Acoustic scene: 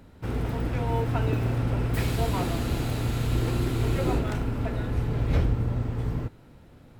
subway